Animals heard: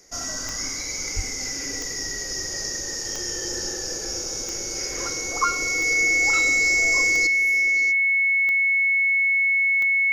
Buff-breasted Wren, Mealy Parrot, Rufous-fronted Antthrush, unidentified bird